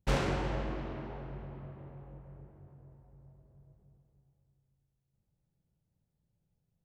Made with processing and playing around with a rachet, works quite well in reverse.